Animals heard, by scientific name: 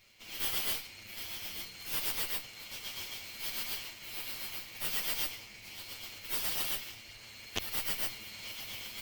Pterophylla camellifolia